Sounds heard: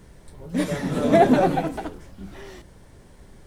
laughter, human voice